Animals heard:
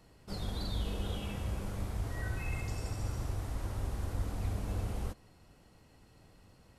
Veery, Wood Thrush